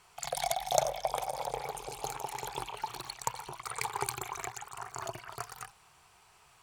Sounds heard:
fill (with liquid), trickle and dribble, liquid, pour